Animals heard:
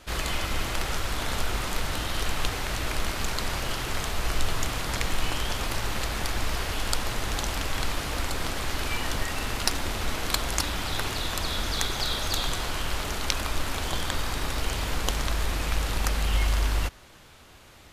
Ovenbird, Rose-breasted Grosbeak, Wood Thrush